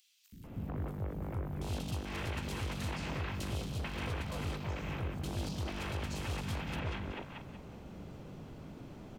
Music Loop 1
One shots and stabs for techno experimental or electronic sounds. Some loops some sound shots.
design, electronic, experimental, granular, groovy, improvised, loop, music, rhythmic, sound, stabs, techno